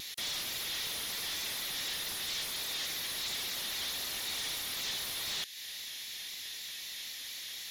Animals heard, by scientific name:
Psaltoda harrisii